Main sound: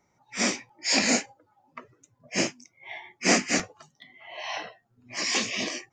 sniff